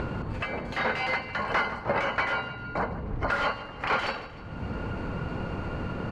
Metal handling bars in container